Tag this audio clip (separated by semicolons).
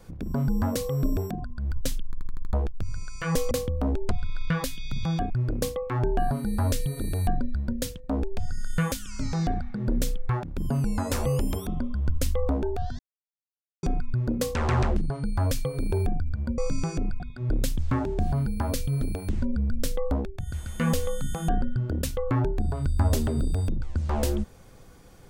beat; electronic; drum; drums; modular; glitch; synth; digital; noise; synthesizer; bass; loop